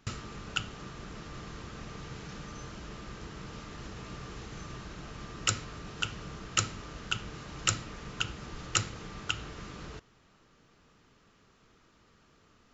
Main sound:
valve